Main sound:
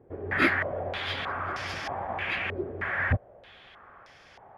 sniff